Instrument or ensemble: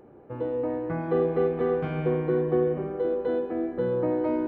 solo piano